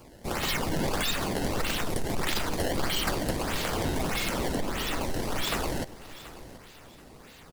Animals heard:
Apapane, Iiwi